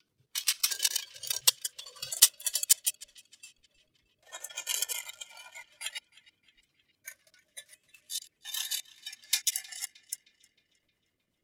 Scraping a Soda Can
Metallic noises of two torn pieces of aluminum scraping against each other. The pieces were from a can of soda, and torn by hand on purpose to have more jagged and unclean edges. Variations available.